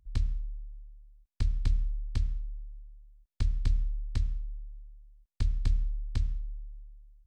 Stone Beat (120) Kick
Stone Beat (120) - Kick drum part isolated.
A common 120 bpm beat with a slow stoner feeling, but also a downtempo trip-hope texture.
svayam